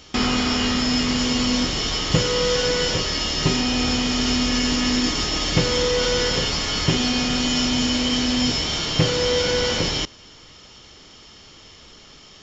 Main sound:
slide rail